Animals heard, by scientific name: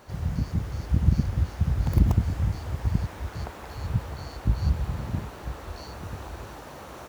Cicada orni